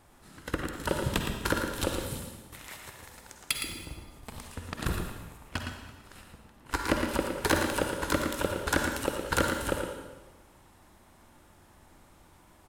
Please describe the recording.
a) stapler and b) puncher recorded at my small office with a Tascam DR-40.